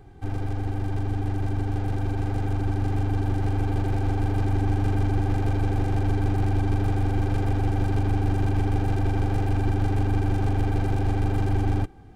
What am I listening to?
precession demo 4
60 seconds drone made with "precession", a drone generator I'm building with reaktor.